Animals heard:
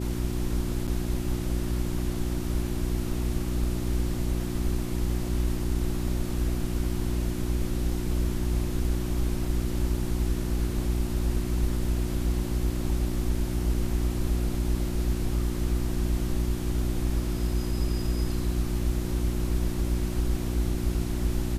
Black-throated Green Warbler